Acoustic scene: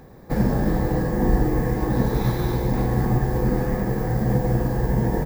elevator